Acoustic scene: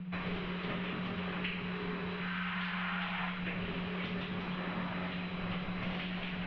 restroom